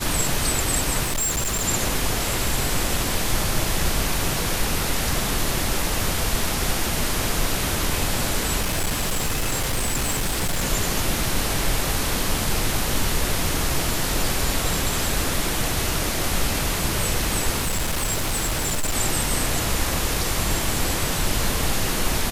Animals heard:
Golden-crowned Kinglet, Red-breasted Nuthatch